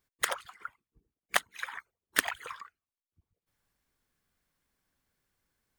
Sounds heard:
splash and splatter, liquid